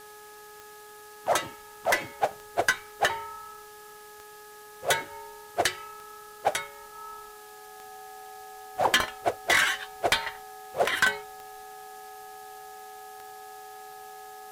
Combo shovels
An awesome set of combo shovel fighting moves. The possibilities are endless!
bang, clang, clink, hit, shovel, smash, whack